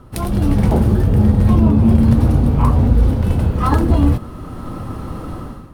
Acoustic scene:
bus